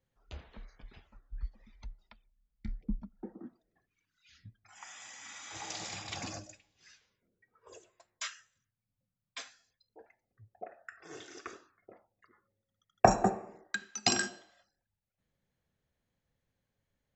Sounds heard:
cutlery dishes, footsteps, running water